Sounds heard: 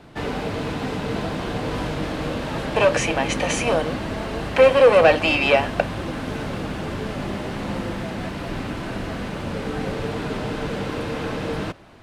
subway and metro and underground, rail transport, vehicle